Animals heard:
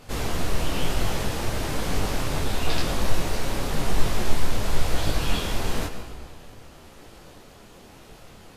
Red-eyed Vireo